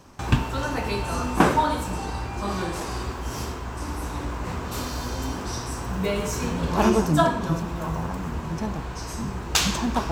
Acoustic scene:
restaurant